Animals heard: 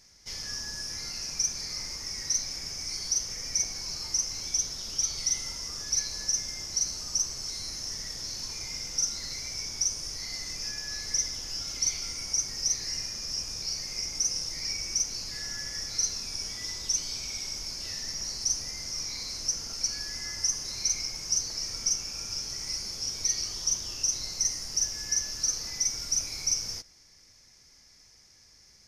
Dusky-capped Greenlet, Hauxwell's Thrush, Purple-throated Fruitcrow, White-throated Toucan